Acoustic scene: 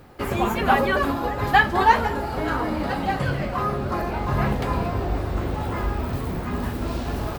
street